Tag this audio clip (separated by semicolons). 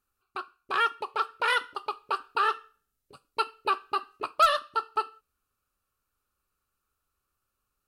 animal; hen; cackle; chicken; clucking; cluck; chickens